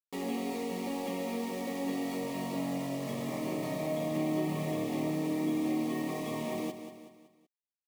best classical music done on keyboard by kris klavenes
hope u like it did it on the keyboard :)